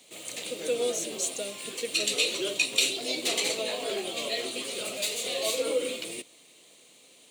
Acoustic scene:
crowded indoor